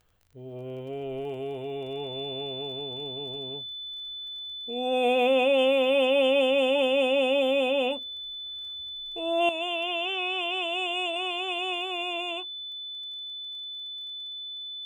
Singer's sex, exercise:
male, long tones